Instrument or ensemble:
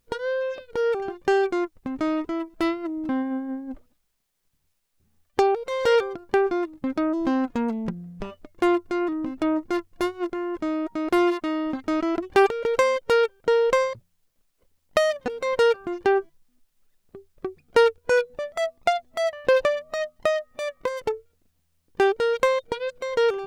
acoustic guitar